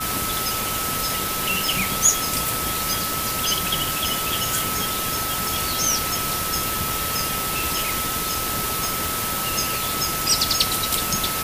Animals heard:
Common Bulbul, Speckled Mousebird